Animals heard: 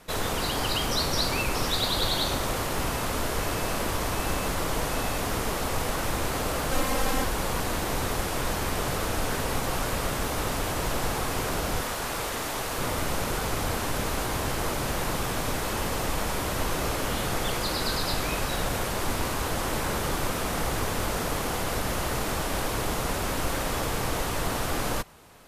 Fox Sparrow, Red-breasted Nuthatch